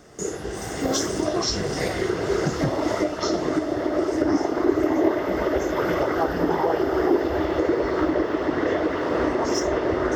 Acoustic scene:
subway